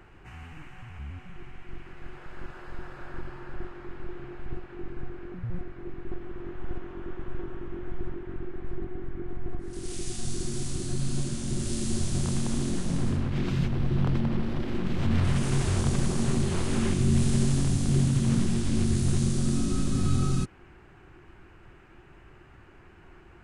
Cinematic contents electronic gadgets audio manipulation and mixing.